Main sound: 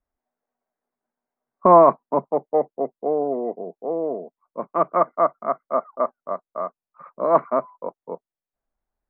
laughter